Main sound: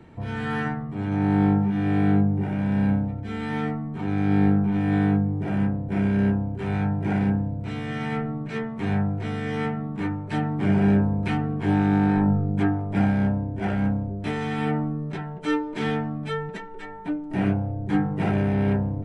violin